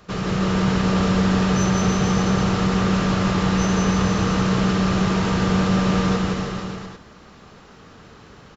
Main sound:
pump